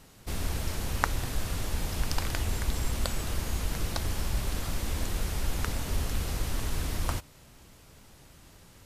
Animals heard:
Golden-crowned Kinglet